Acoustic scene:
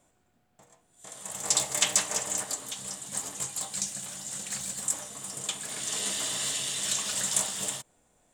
kitchen